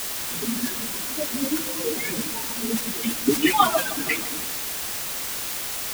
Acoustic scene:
park